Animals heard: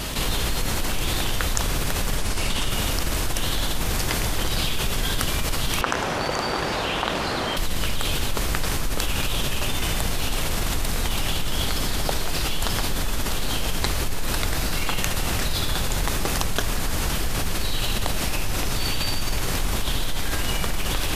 Black-throated Green Warbler, Ovenbird, Red-eyed Vireo